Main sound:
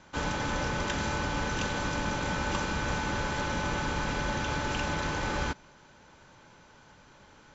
pump